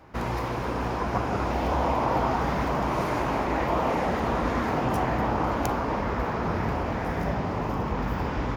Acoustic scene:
street